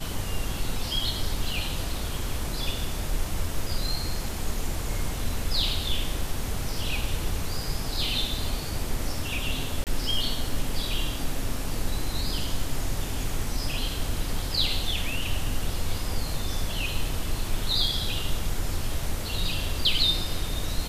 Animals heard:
Blue-headed Vireo, Broad-winged Hawk, Eastern Wood pewee, Hermit Thrush, Red-eyed Vireo